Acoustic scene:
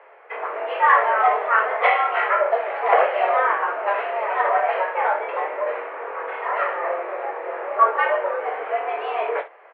restaurant